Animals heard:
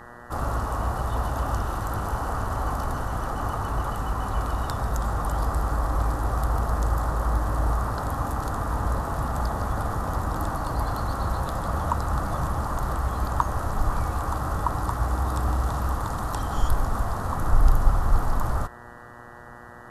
Common Grackle, Northern Flicker, Red-winged Blackbird